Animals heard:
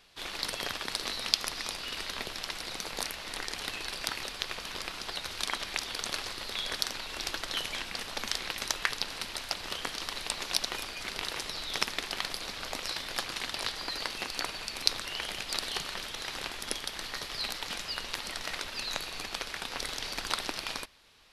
Apapane, Warbling White-eye